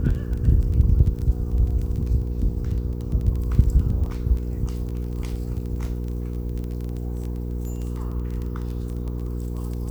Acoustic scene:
park